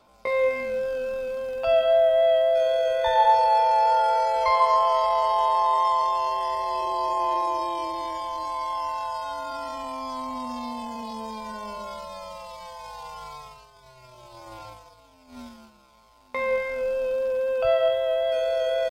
Boise, Idaho, has caught another signal, still believed to be a pause signal. This time more beautiful.If the signal really comes from Orion, then it was sent weeks ago!
alien, civilization, galactic, Orion, pause, signal, SPACE